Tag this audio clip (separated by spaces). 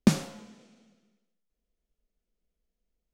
processed real drum sample snare